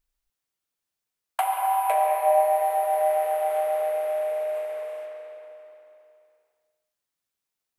tannoy announcement jingle
This is a tannoy style "ping pong" jingle that often precedes an announcement
announcement, jingle